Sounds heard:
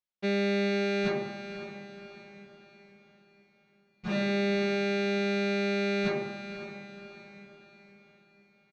alarm